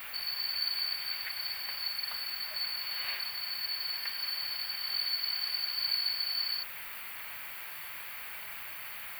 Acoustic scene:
bus